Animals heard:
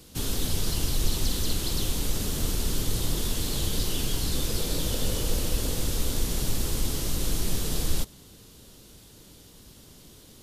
Northern Waterthrush, Purple Finch